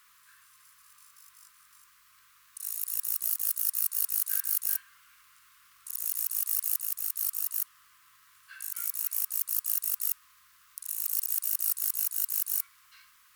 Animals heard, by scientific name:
Bicolorana bicolor